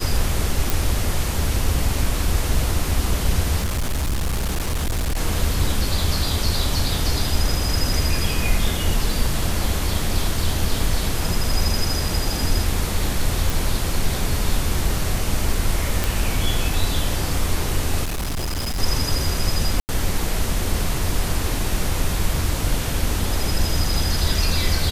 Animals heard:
Dark-eyed Junco, Ovenbird, Swainson's Thrush